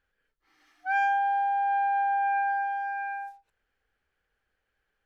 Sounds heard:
wind instrument and woodwind instrument, musical instrument, music